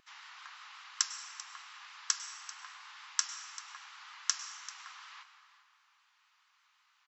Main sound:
valve